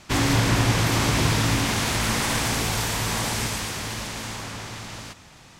The sizzle of tires on wet pavement. Panning & The Doppler Shift. Raw.
panning, taiwan, wet-pavement, traffic, car, city, taipei, 2009, doppler-shift, h2, field-recording, scooter